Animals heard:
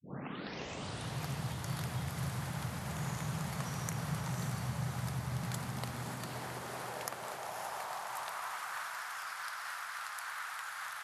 Chestnut-sided Warbler